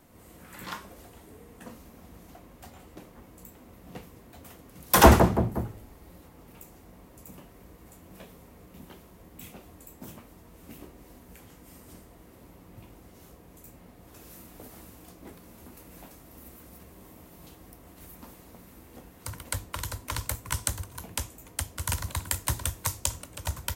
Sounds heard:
door open close, footsteps, keyboard typing